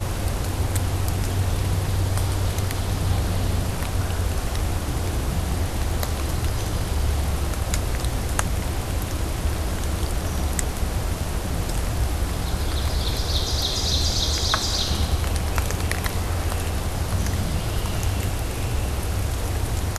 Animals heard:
Ovenbird